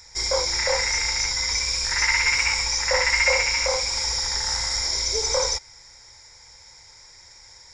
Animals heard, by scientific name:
Boana albopunctata, Boana lundii